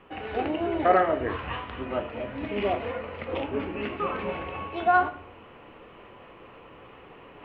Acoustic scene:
park